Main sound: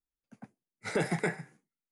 laughter